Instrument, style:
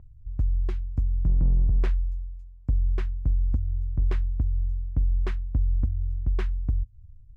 drum kit, rock